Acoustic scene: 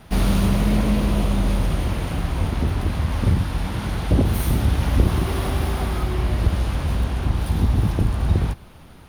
street